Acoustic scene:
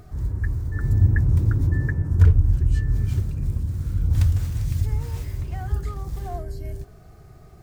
car